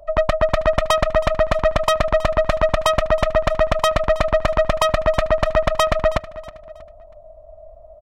Alien Beeper
Used By Serum & Saturated FX